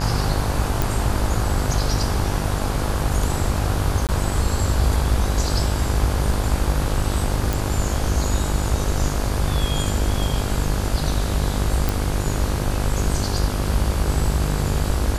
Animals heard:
Black-capped Chickadee, Blue Jay, unidentified bird